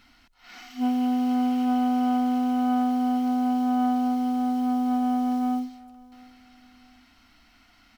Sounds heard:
wind instrument and woodwind instrument, musical instrument, music